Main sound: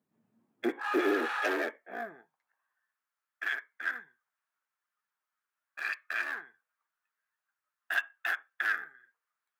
throat clearing